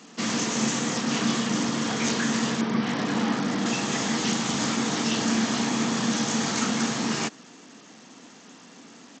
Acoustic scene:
restroom